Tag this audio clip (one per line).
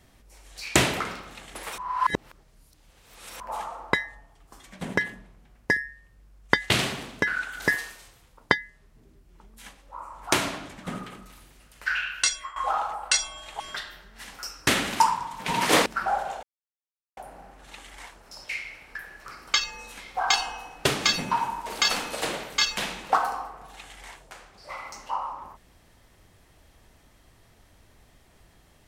Mine
mining
digging
dig